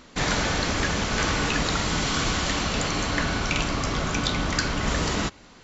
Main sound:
pump